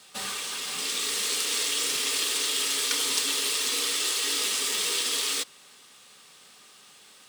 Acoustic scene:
restroom